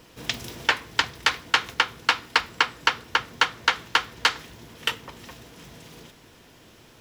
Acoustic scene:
kitchen